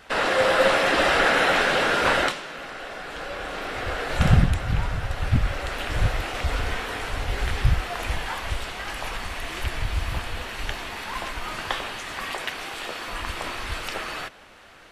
13/08/09 Poznan/Poland about noon. I am passing by Zielona street: you can hear people, tramway, light signals.